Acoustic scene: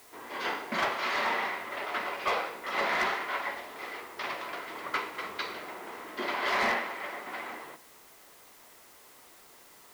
cafe